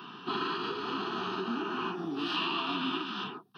Monster wheezing 3
A monster wheezing.
Source material recorded with either a RØDE Nt-2A or AKG D5S.